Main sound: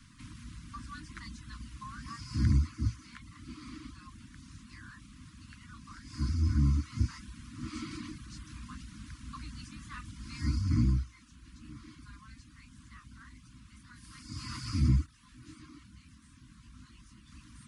snoring